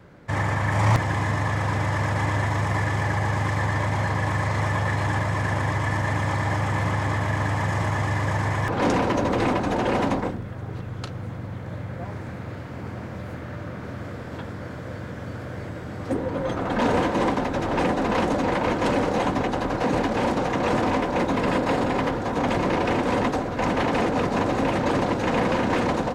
silnik czołgu / tank engine
army, difficult, effect, engine, field-recording, fx, machine, ride, sfx, sound, soundeffect, special, tank, terrain, trip